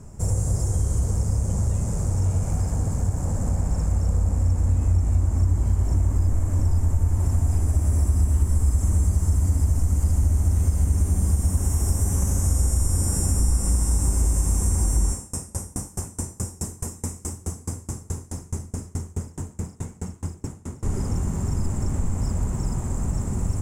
Used H4n for recording
Ambience High Park Toronto Early Evening August 19, 2021
Cricket and Insect Buzzing
Background Traffic
Helicopter Above starts around 1:21
Park, Background, High, Crickets, Buzzing, Field, Helicopter, Traffic, Insect, Recording, Ambience, above